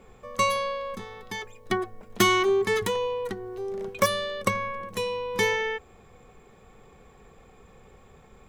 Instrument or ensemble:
acoustic guitar